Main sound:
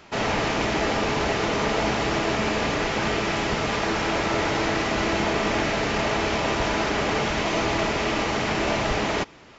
fan